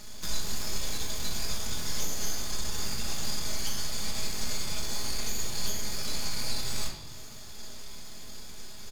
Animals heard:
Hauxwell's Thrush, unidentified bird